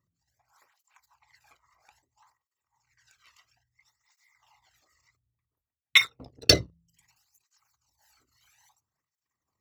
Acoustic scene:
kitchen